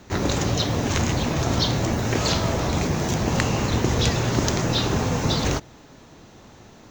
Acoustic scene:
park